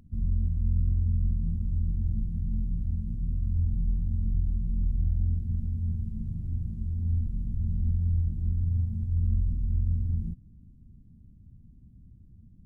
Dark Ambient Sound
Spooky wind sound.
Recorded with a Zoom H2. Edited with Audacity.
Plaintext:
HTML:
ambience, atmosphere, background, creepy, dark, deep, game-sound, horror, sinister, suspense, thriller